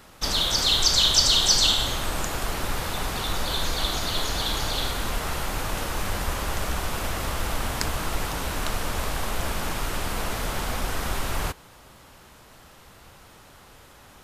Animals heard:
Blackburnian Warbler, Ovenbird